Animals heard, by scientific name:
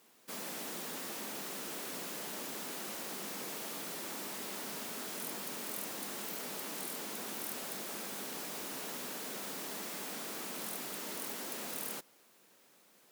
Barbitistes ocskayi